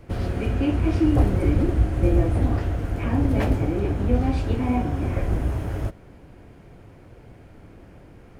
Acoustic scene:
subway